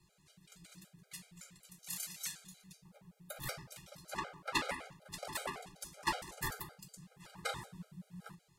Unlock open close apartment door from hallway louder
Unlocking, opening and closing the door to a student apartment from the hallway. Bournemouth, UK
This is a bit louder than the other one.
close, hallway, open